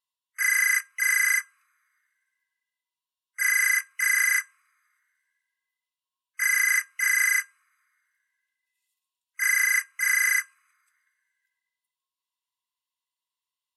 Telephone Ring UK 3b
A stereo recording of an UK telephone ringing (cut to loop). Rode NT 4 > FEL battery pre-amp > Zoom H2 line in
ring, uk